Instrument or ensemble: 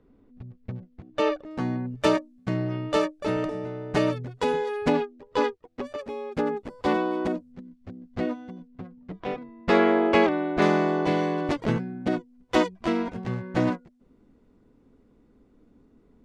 acoustic guitar